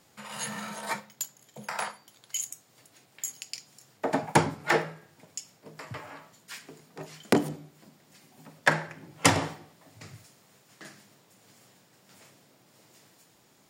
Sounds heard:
door open close, keychain